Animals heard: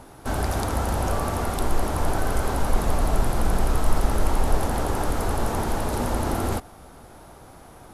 Canada Goose